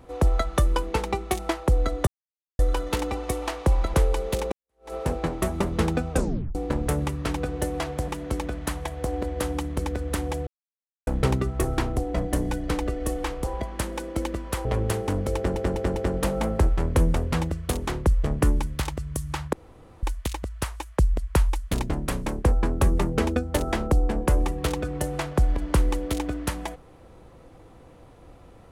ABOUT THIS RELEASE:
This track contains a wonderful combination of pop and chipmusic, as well as a catchy melody and an optimistic attitude. The music has a strong tempo and is great for uplifting endeavors such as pushing forward, powering up, and expending all of one’s energy.
Thank you for listening.
USAGE RIGHTS AND LIMITATIONS:
This work's author MUST be properly credited as follows:
Snabba Ladda, Snappy beat, Cheerful feeling!
ABOUT THE ARTIST:
Creatively influenced by the likes of Vangelis, Jean Michel Jarre, KOTO, Laserdance, and Røyksopp, Tangerine Dream and Kraftwerk to name a few.
Thank you for your cooperation.
Take care and enjoy this composition!